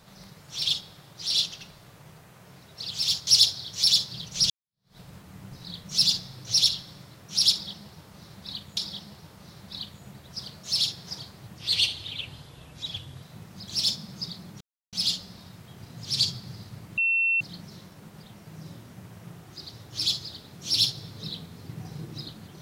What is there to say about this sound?
Day ambient in countryside in Mediterranean Spain,
Sound hunter from Valencia, Spain
ambiance, ambience, ambient, birds, chicharras, countryside, crickets, field-recording, fire-crackers, mediterranean, nature, pines, summer, trees, wind, windy